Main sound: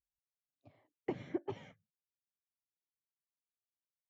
cough